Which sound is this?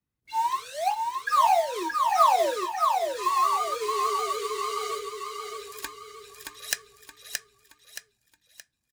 A couple sounds played with a slide whistle.